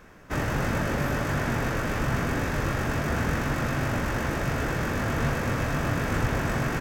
fan helsinki socispihavalko
One in a collection of fans, all in the same back yard. This one has a very interesting scrambling pattern. Among my other fan sounds you can find other individually pointed recordings of this group of fans. Field recording from Helsinki, Finland.
Check the Geotag!